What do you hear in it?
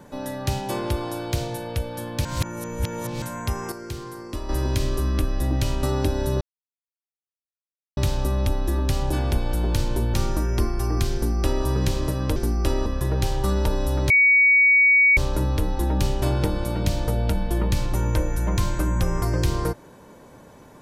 2020-04-27 Sythwave Vaporwave
Synthwave Vaporwave Dance Loop Created with Novation Peak and Korg M3
140 BPM
Key of F Minor
June 2020